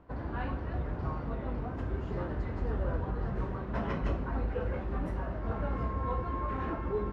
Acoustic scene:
cafe